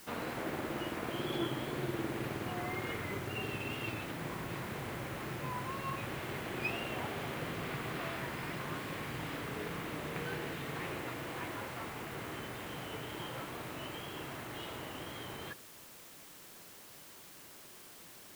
SEA 8 Cambodia, Phnom Penh, City Atmo, Heavy Traffic at Crossroad (binaural)
Heavey traffic at crossroad in Phnom Penh / Cambodia
Whistles of police men, honking, all kinds of vehicles passing,
binaural recording
Date / Time: 2017, Jan. 05 / 18h24m